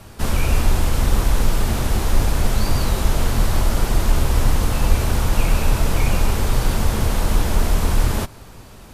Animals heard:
American Robin, Eastern Wood pewee